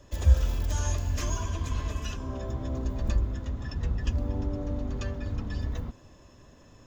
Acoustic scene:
car